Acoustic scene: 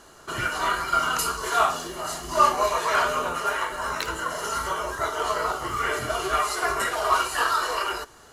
crowded indoor